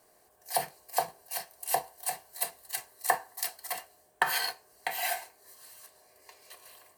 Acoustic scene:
kitchen